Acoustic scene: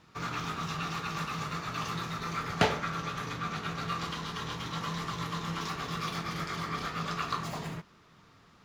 restroom